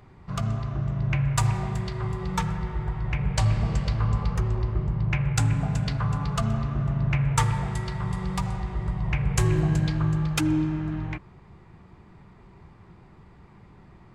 Fish - Cinematic soundtrack background music
atmosphere, background, beat, cinematic, drama, dramatic, electric, electro, film, Hollywood, movie, music, phantom, repetition, soundtrack, suspense, thrill